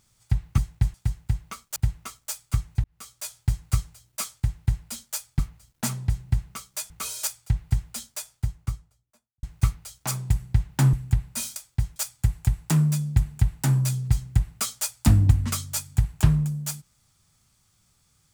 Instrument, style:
drum kit, latin